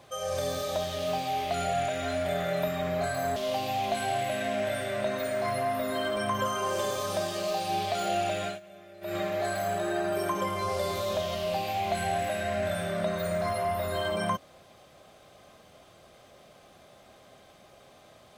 Ethereal Orchestra used in Kontakt.
My Original Track: